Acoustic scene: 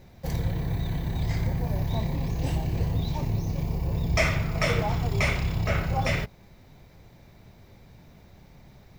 residential area